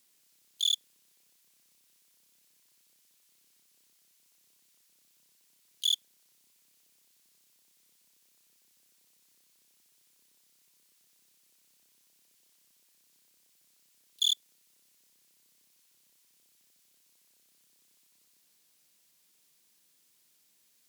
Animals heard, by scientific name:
Eugryllodes pipiens